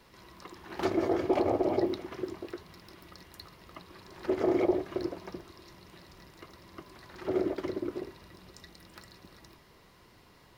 coffemachine brewing - actions
Some Fieldrecordings i did during my holidays in sweden
Its already edited. You only have to cut the samples on your own.
For professional Sounddesign/Foley just hit me up.
brew, cafe, hot, machine, maker, noise, pulse, steam